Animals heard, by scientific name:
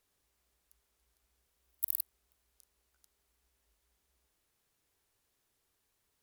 Pholidoptera littoralis